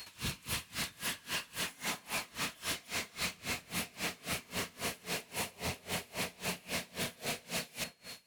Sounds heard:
train, rail transport, vehicle